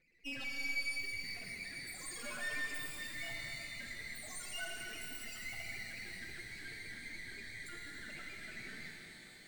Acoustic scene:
subway